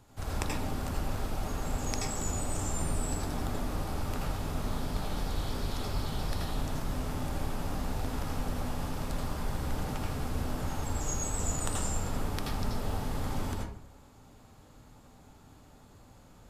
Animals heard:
Blackburnian Warbler, Ovenbird